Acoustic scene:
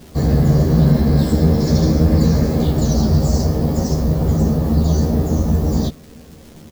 residential area